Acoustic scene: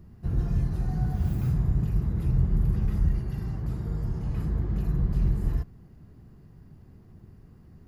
car